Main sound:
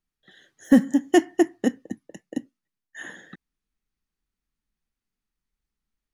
laughter